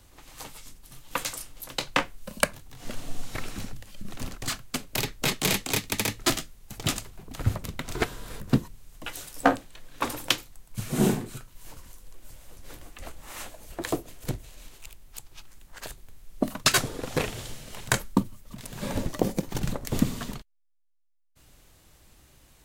Going through a domestic drawer
Going through the contents of a domestic drawer.